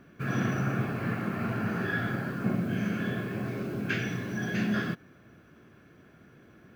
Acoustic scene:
elevator